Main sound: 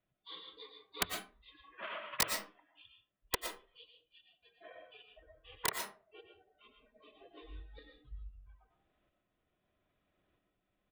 sniff